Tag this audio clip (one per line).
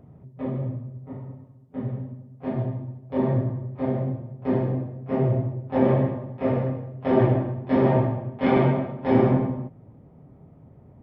afraid
creepy
fear
fearful
frightful
ghost
haunted
horror
nightmare
scary
sinister
spectre
spooky
terrifying
terror
thrill